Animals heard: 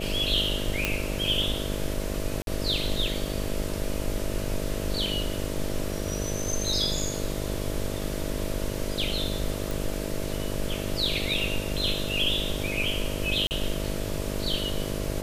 Black-throated Green Warbler, Blue-headed Vireo, Eastern Wood pewee, Scarlet Tanager